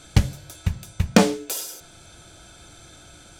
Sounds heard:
drum kit, percussion, musical instrument, music